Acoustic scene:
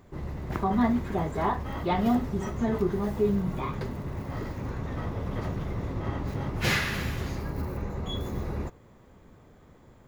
bus